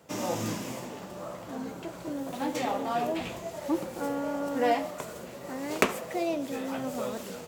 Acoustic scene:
cafe